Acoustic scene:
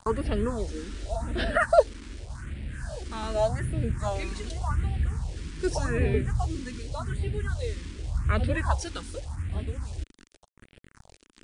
car